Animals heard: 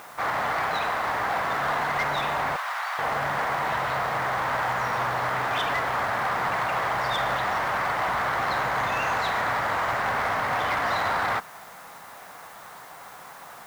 Gray Catbird